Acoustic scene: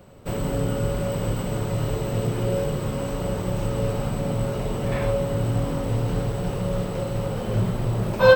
elevator